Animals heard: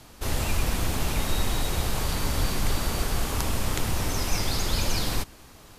American Robin, Chestnut-sided Warbler, White-throated Sparrow